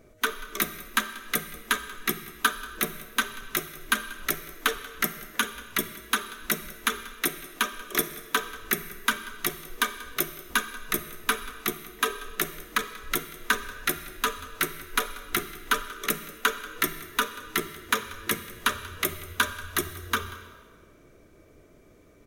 Old Clock Pendulum
This is the sound of an old clock and it's pendulum swinging back and forth. Recorded with a Sound Devices MixPre 3ll in stereo with a pair of Audio Technica AT943 microphones.